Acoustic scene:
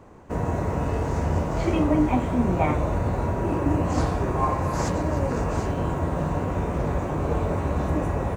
subway